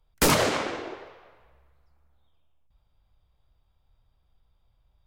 AR15 rifle shot
A powerful AR15 rifle being fired.
ar15, army, firing, gun, gunshot, military, rifle, shooting, shot, weapon